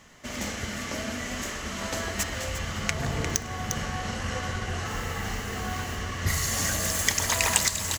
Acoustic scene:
restroom